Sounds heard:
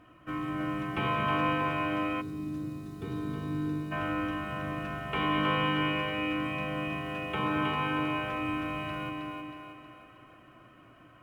clock, mechanisms